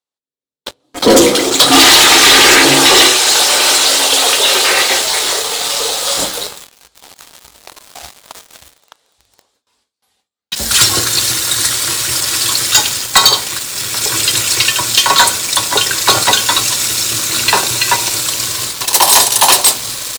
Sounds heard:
cutlery dishes, footsteps, running water, toilet flushing